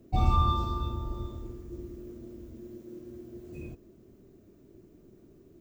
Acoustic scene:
elevator